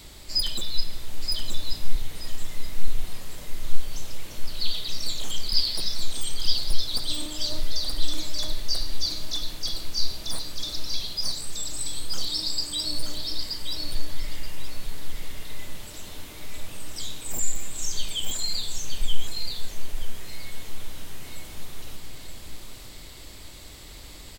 Forest in the morning, Northern Europe, in June